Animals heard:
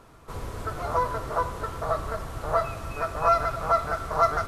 Canada Goose, Tufted Titmouse